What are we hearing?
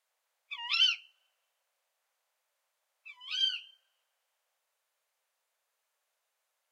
A stereo field-recording of a female Tawny Owl (Strix aluco) screeching.Edited for low end wind rumble. Zoom H2 front on-board mics & Dead Kitten.